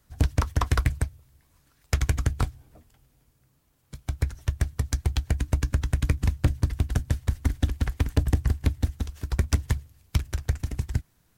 20090405.chest.impacts
beating my chest with hands (gorilla-way), close mono recording. Sennheiser MKH60 + Shure FP24 into Edirol R09 recorder
body, chest, chestbeating, closeness, display, drum, gorilla, impact, male, rumble